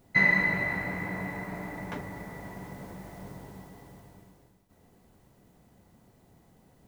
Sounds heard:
piano, keyboard (musical), musical instrument, music